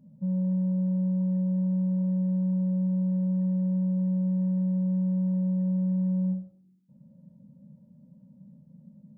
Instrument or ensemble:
renaissance organ